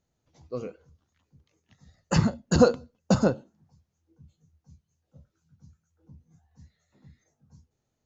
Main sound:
cough